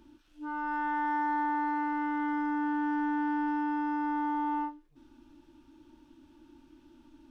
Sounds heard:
wind instrument and woodwind instrument, musical instrument, music